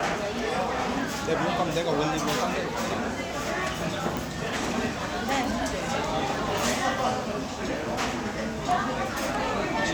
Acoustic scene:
crowded indoor